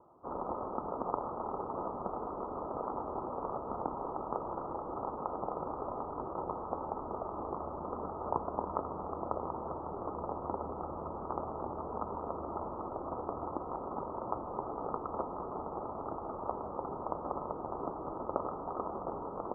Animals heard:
Ovenbird